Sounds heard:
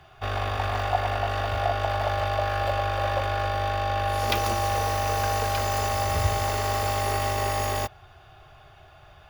coffee machine, running water